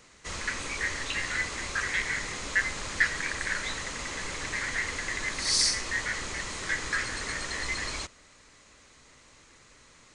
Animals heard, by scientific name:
Boana bischoffi, Boana leptolineata, Sphaenorhynchus surdus